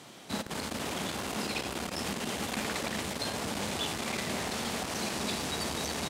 lake 1 3ch
Birds on small lake in the city. Flapping of wings. Cawing birds. Noise of leaves. Rumble of city in the background.
Recorded: 16-06-2013.
XY-stereo + central channel variant.
Tascam DR-40 internal mic + Pro Audio TM-60
It isn't 2.1 sound! It's stereo + central channel which recorded by super-directional microphone.
See also:
field-recording, ambient, Russia, background, noise, ambience, atmosphere, rumble, lake, background-sound, wings